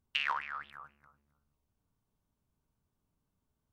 jaw harp15
Jaw harp sound
Recorded using an SM58, Tascam US-1641 and Logic Pro
boing, bounce, doing, funny, harp, jaw, silly, twang